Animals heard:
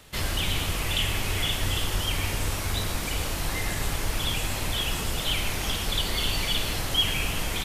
American Robin, Hermit Warbler